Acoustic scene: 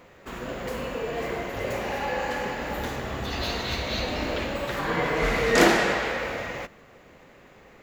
subway station